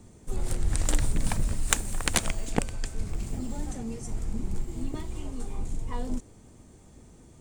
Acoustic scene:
bus